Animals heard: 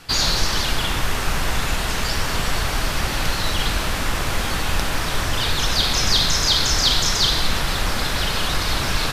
Louisiana Waterthrush, Ovenbird, Red-eyed Vireo